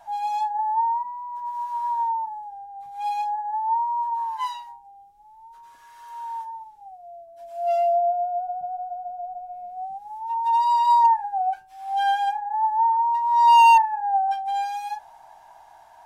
Jules' Musical Saw no voices
My old friend Jules Lawrence popped round to provide the voice for Poniros the evil ringmaster in 'Dream Girl' Episode 4 of Ad Astral podcast, and also brought his musical saw for some spooky sound effects as a backdrop to a freakshow. This version has had our voices edited out.